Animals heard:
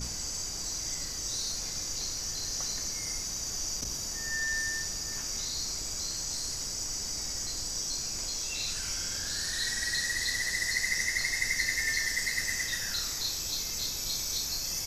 Cinereous Tinamou, Cinnamon-throated Woodcreeper, Hauxwell's Thrush